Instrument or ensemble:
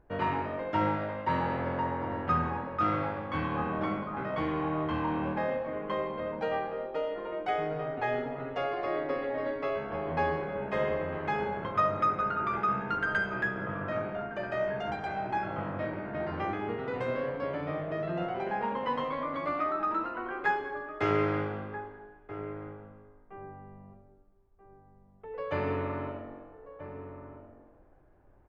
solo piano